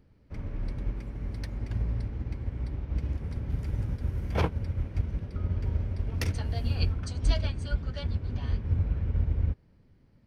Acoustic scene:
car